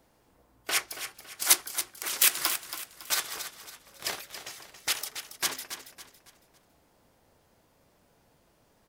cutting paper
sound, intermediate, class